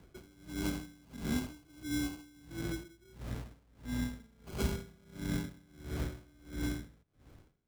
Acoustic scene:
cafe